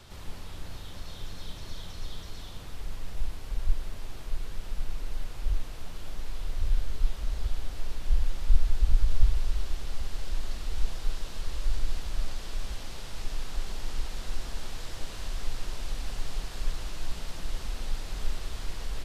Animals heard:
Ovenbird